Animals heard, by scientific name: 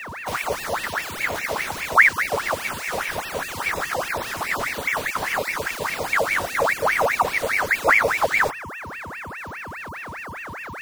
Chorthippus biguttulus